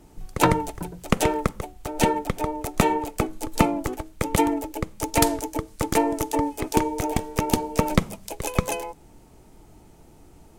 SoundScape RB KarmeleVictorKarla
Soundscape made by pupils at the Ramon Berenguer school, Santa Coloma, Catalunya, Spain; with sounds recorded by pupils at Humpry David, UK; Mobi and Wispelberg, Belgium.
karla, ramon-berenguer, victor, soundscape, karmele